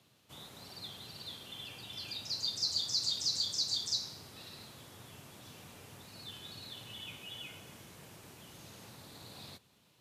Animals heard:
Ovenbird, Pine Warbler, Veery